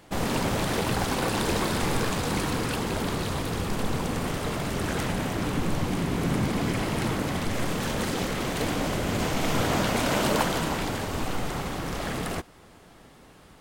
Close up recording of waves rolling into rocky beach. I was moving with the water a little as it rolled in and out to get detailed sounds of water, pebbles, etc. Recorded at Montana de Oro state park in California, USA. Very quick fade in and out, otherwise raw recording, no processing of any kind.